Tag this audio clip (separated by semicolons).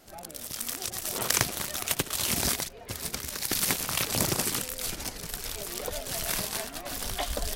campus-upf; UPF-CS13; tin-foil